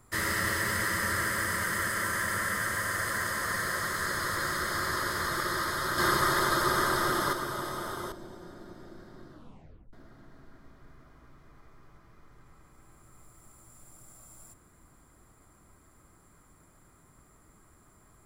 Drone sounds that are Intense and scary. This screechy Sound is Terrifying!.